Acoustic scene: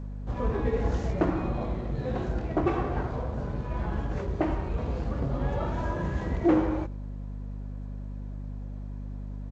cafe